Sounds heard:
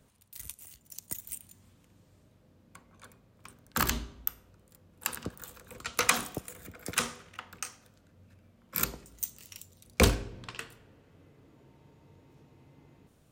door open close, keychain